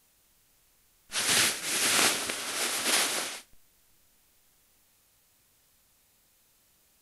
Clothing Rustle Cotton
jacket, foley, cloth, rustle, Nylon, clothing, clothes, dressing, cotton, acrylic, movement, handle